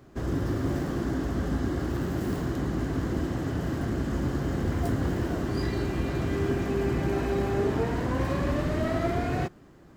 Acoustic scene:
subway